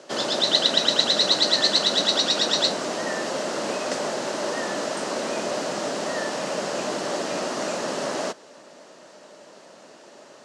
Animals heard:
unidentified bird